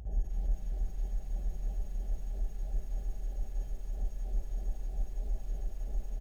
Hi all, here is a easier-to-handle version of M/S Emma Maersk' machine room. Enjoy.